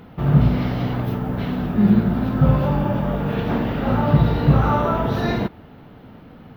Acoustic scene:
cafe